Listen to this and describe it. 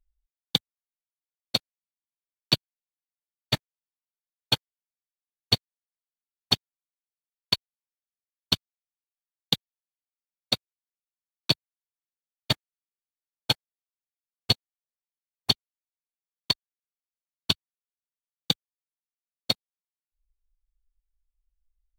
Sound of my Binger wristwatch ticking.
I used phase cancellation to get rid of the noise floor except for the ticks. At lower volumes it sounds very convincing. I draped the watch over my microphone - the Blue Yeti Pro.
clock-tick, clock-ticking, Tick, Ticking, Watch, Watch-tick, Watch-ticking